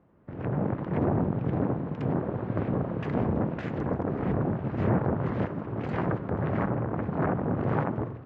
Walking on a windy day at Camber Sands
The recording consists of me taking a walk on a windy day at Camber Sands, East Sussex. Sounds of footsteps, seawaves and the wind can be heard. This recording is one of a series undertaken for 24/7 Nature Radio.
Stephen Palmer.